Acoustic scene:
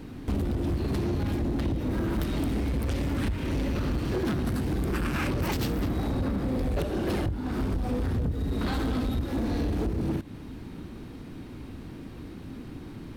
subway station